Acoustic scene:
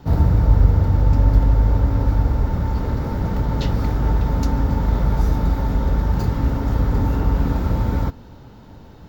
bus